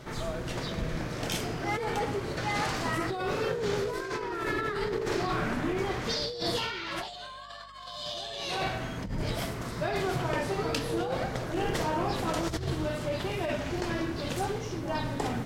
kids quebecois playing shouting backyard alley from balcony1 Verdun, Montreal, Canada
alley, backyard, balcony, Canada, from, kids, Montreal, playing, quebecois, shouting, Verdun